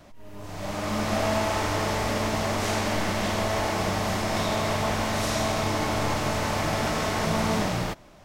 This sound was recorded outside the toilet of the upf poblenou library (floor 0). Since the door of the toilet was not opened, the noise if the dryer remains constant. There are some other sounds that are part of the background noise of that environment. The recording was made with an Edirol R-09 HR portable recorder.
campus-upf, crai, dryer, library, toilet, upf, UPF-CS14